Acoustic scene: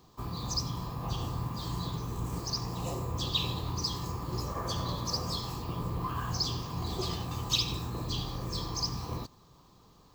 residential area